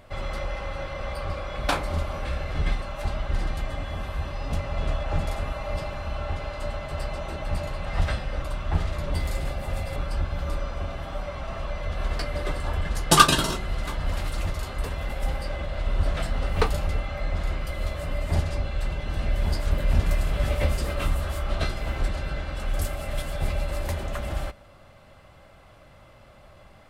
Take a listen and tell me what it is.
Bathing upright in the train toilet while it is moving. Undressing, placing clothes around on suspenders, pouring water into a flask. A body is soaped and washed. Recorded with Tascam DR-40.